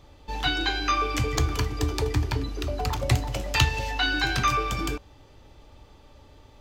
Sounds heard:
keyboard typing, phone ringing